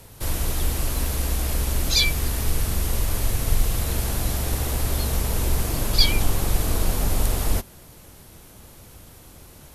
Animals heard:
Hawaii Amakihi